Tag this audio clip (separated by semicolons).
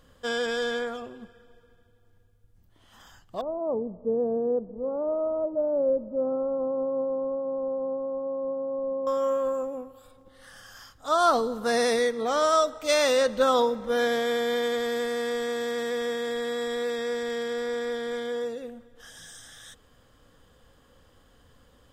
male; poetry; vocal; voice